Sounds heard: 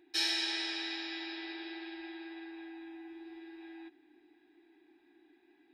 crash cymbal, cymbal, percussion, musical instrument, music